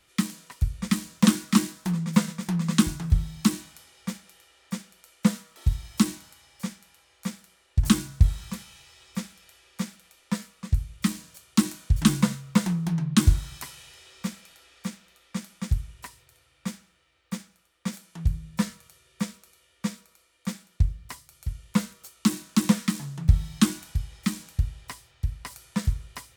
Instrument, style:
drum kit, rock